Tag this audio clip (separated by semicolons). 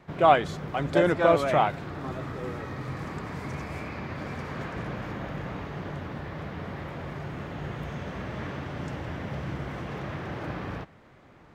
London; Park; Field-Recording